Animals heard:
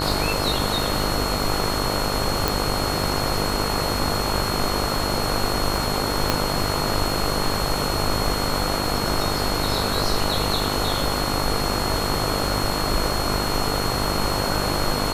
Fox Sparrow